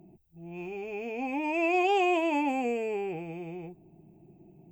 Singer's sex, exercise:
male, scales